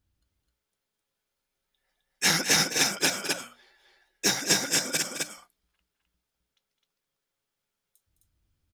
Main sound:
cough